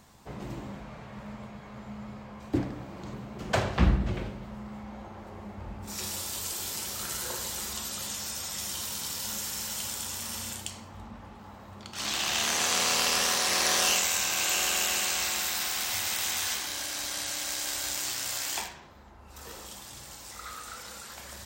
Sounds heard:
running water, wardrobe drawer open close